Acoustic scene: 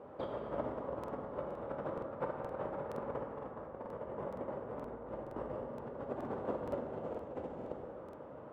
residential area